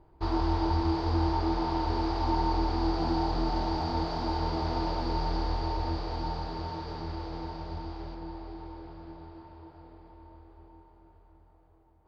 Dark Star Drone
synthdrone. Synth used: Plex. Probably useful for horror or sci-fi movies.
processed, soundscape, lo-fi, atmosphere, electronic, sci-fi, abstract, synth, electro, horror, ambience, drone, cinematic, effect, dark, suspence, pad, noise